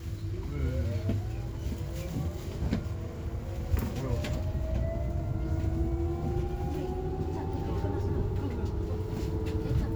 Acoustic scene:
bus